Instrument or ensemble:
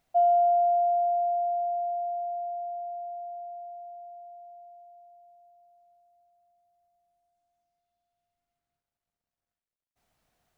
vibraphone